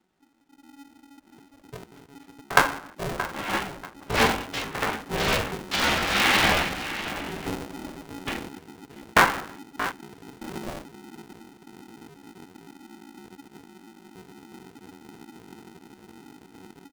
the sound of a rock/stone being thrown in a london house (in the garden I presume - can't quite remember)